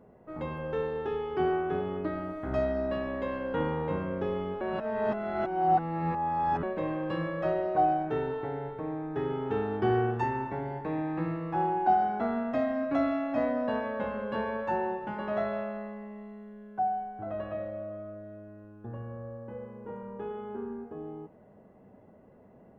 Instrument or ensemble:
solo piano